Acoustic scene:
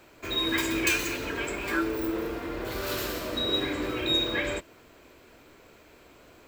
subway station